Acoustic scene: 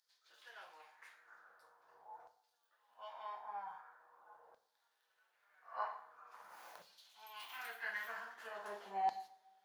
elevator